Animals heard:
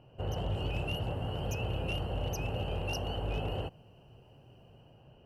Swamp Sparrow